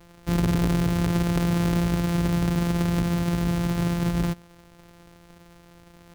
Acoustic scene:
residential area